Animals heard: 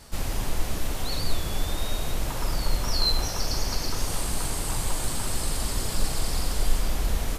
Black-throated Blue Warbler, Eastern Wood pewee, Red Squirrel, Yellow-bellied Sapsucker